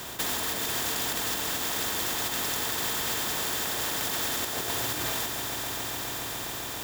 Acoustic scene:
kitchen